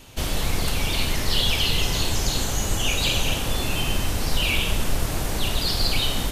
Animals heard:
Black-and-white Warbler, Ovenbird, Red-eyed Vireo, Wood Thrush